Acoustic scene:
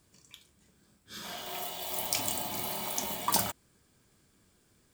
restroom